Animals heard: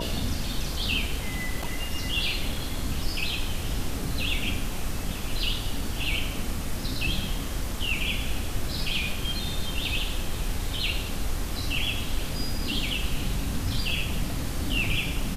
Hermit Thrush, Ovenbird, Red-eyed Vireo